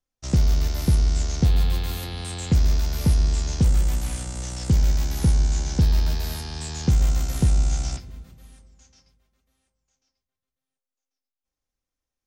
2013 rave 110 bpm 1
1. part of the 2013 rave sample. Rave techno like instrumental loop